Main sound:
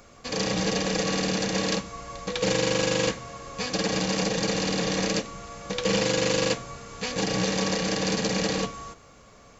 slide rail